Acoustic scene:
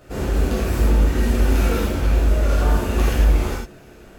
subway station